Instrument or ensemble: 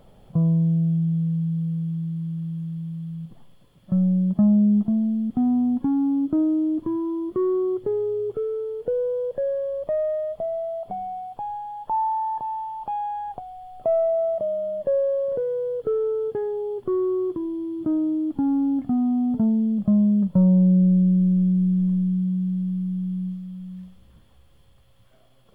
electric guitar